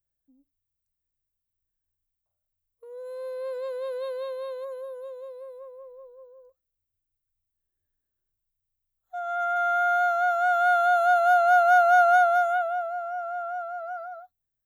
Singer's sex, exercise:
female, long tones